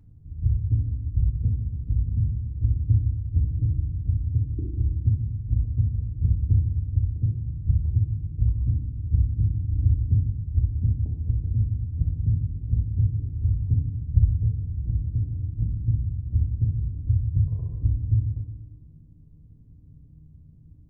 One min of human heartbeat. Just playing around with a stethoscope connected to a couple of EM-172 microphones. Still a little work to do to get the sound that I am looking for but for now here is 60 seconds of life.
beat, Beating, Blood, cardiac, Heart, heart-beat, pulse, pumping, rhythm